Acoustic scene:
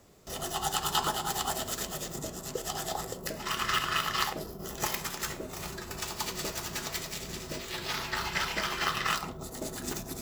restroom